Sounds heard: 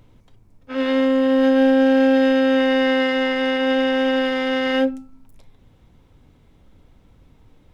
bowed string instrument, musical instrument, music